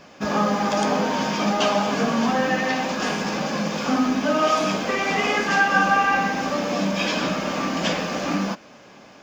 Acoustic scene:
cafe